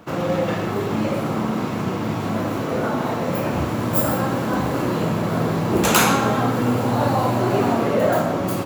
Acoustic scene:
crowded indoor